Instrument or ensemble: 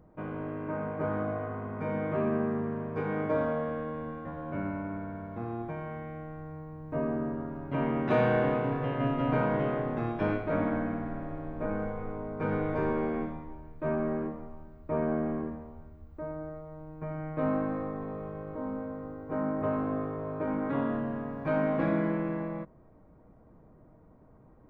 solo piano